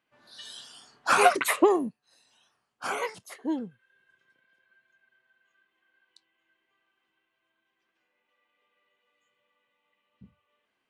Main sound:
sneeze